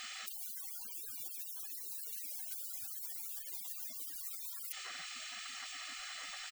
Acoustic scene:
car